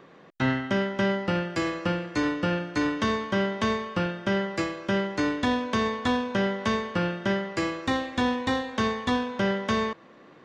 piano3 ex6 bad good
Piano dataset containing 127 audios from the 6 first exercises of Hanon's The Virtuoso Pianist, and the corresponding pitch and chroma labeling. It is used for the automatic assessment of piano exercises.
keyboard, piano, automatic-assessment